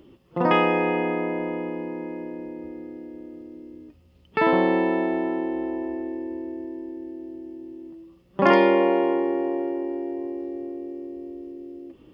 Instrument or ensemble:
electric guitar